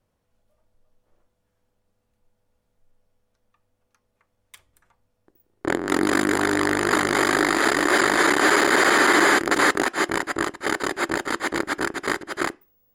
Broken TV - Track 1(10)
Some noises from my broken TV set.
noise, tv, tv-snow